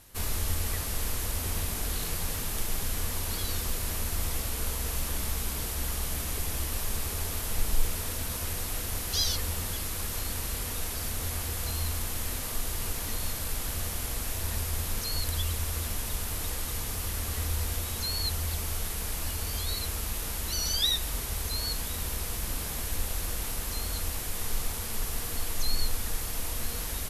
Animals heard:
Eurasian Skylark, Hawaii Amakihi, Warbling White-eye